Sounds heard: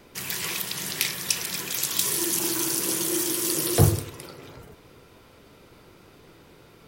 running water